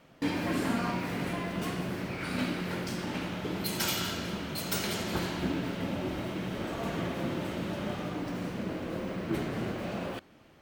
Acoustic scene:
subway station